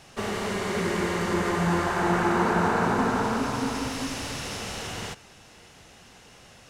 Almost illegal, horrifying and purely evil noises created by paulstretch extreme stretching software to create spooky noises for haunted houses, alien encounters, weird fantasies, etc.
alien, evil, ghost, halloween, haunting, horror, paranormal, scary, stretch